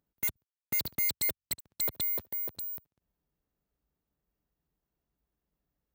simple but lovely bleepstaken from vectrave an experimental virtual synthesizer by JackDarkjust compressed and equalized[part of a pack called iLLCommunications]
fx, bleep, tlc, computer